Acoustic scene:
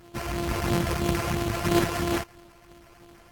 park